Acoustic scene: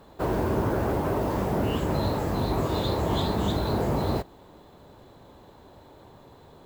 park